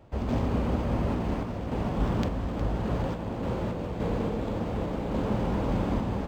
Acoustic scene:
residential area